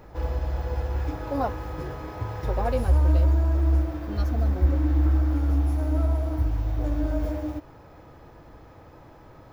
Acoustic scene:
car